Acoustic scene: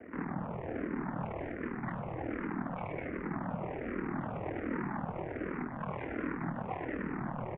residential area